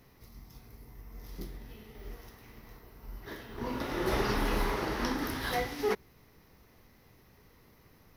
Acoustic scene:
elevator